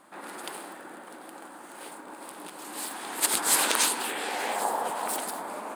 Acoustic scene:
street